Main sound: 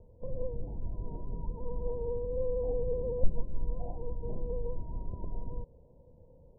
mosquito